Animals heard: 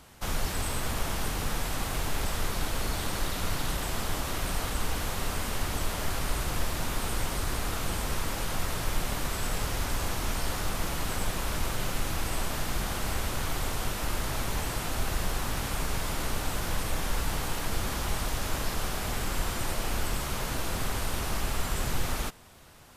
Golden-crowned Kinglet